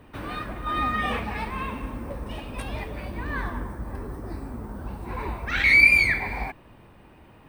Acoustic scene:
park